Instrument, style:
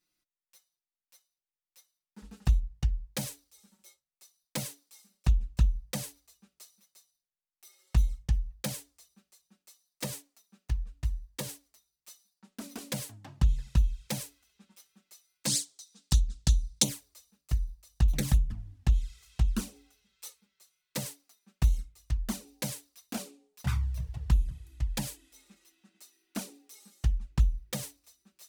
drum kit, rock